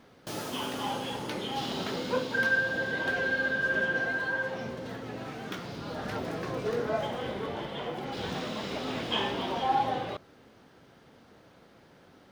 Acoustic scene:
subway station